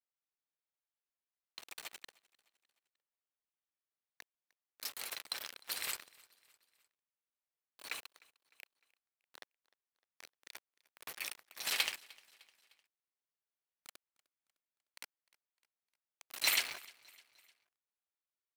large keychain with all kinds of material - plastic & metal, falling into my hands.
clink, dink, keys, metal, tink